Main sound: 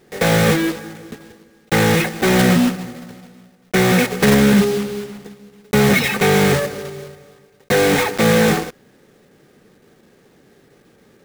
guitar